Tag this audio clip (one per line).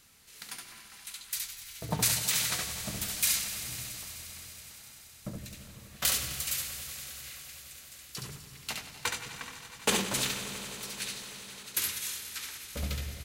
creepy
fantastic
ghostly
horror
metal
poltergeist
processed
scary
spooky
uncanny